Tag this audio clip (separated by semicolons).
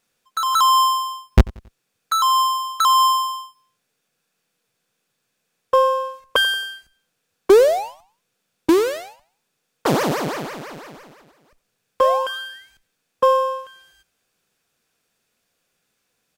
Synth; Psy; Korg; Kaossilator; Noise; Acid; Pro